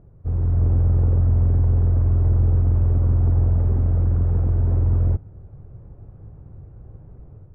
Recording of Old Metal Table Fan. Mic: Rode NTG2 Recorder: Zoom H5
fan, idle, indoor, metal, table-fan